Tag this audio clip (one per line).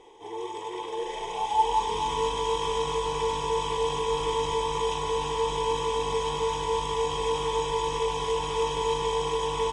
sound-effects
grinder